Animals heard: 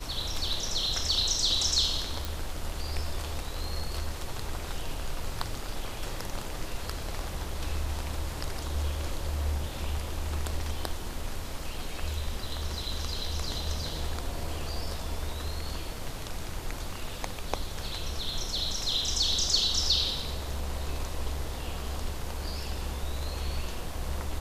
Eastern Wood pewee, Ovenbird, Red-eyed Vireo